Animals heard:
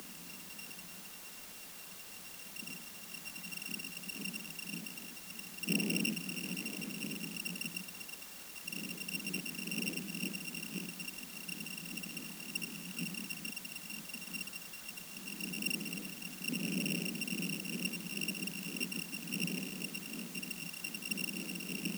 Band-rumped Storm-Petrel